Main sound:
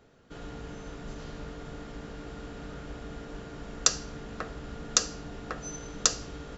valve